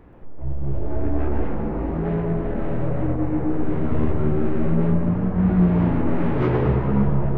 A poor recreating of the Legend of Zelda zombie noise.